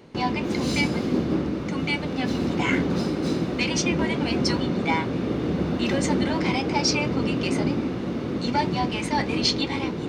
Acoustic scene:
subway